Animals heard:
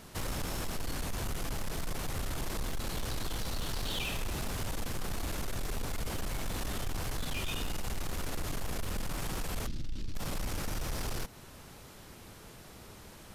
Black-throated Green Warbler, Ovenbird, Red-eyed Vireo